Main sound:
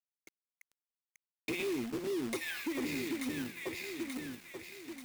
throat clearing